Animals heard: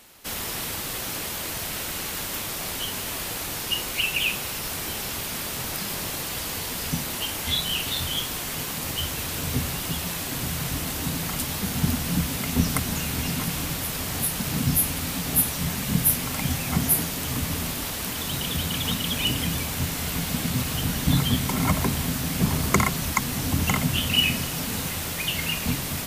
Common Bulbul